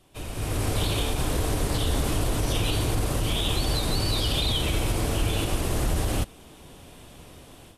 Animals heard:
Red-eyed Vireo, Veery